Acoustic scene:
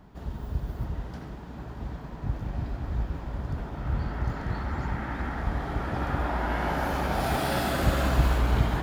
residential area